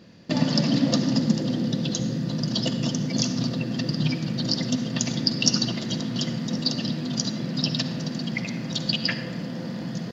The sound of a faucet recorded using a Lenovo Yoga 11e internal microphone. Distortion added in Audacity.